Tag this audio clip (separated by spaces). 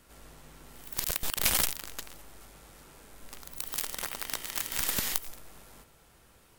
electronic electricity hiss cable future Sparks lo-fi machine glitch digital electric buzz fault